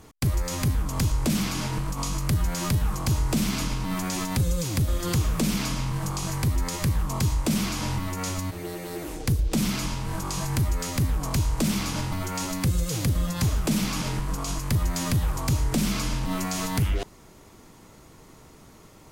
Likrakai Template 01
Here's a few loops from my newest track Likrakai! It will get filthier and filthier....i promise ;)